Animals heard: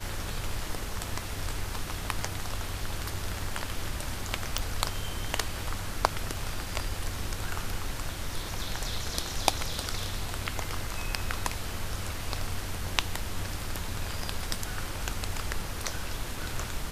American Crow, Hermit Thrush, Ovenbird